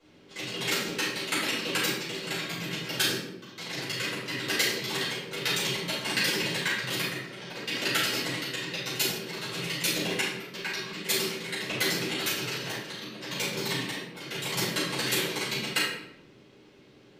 This is the sound of typing on a desktop computer. I begin pressing random keys at first, then I begin to use 10-finger typing. This sound has been recorded with an iPhone 4s and edited with gold wave.